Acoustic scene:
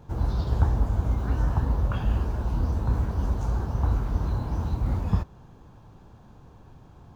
park